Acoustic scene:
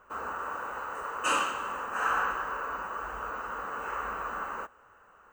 elevator